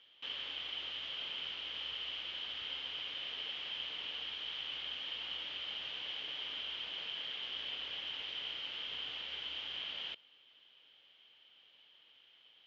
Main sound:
fan